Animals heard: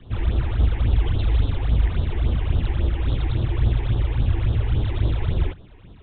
American Goldfinch